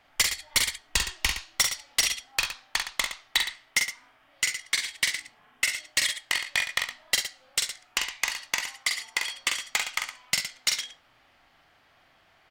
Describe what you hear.
knife rock hit RAW2
Knife hitting a rock
click, knife, rock, scrape